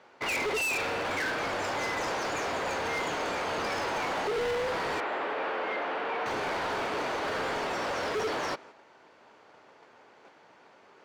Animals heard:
Andean Motmot, Slate-throated Redstart, White-tipped Dove, Yellow-backed Oriole